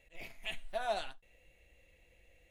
Human Good 24
A clean human voice sound effect useful for all kind of characters in all kind of games.